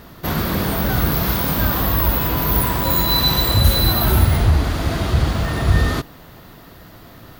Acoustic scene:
street